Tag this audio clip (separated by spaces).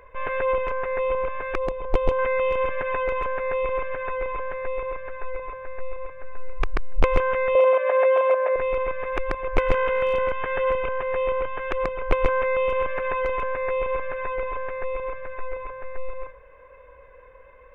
electronic fubar noise processed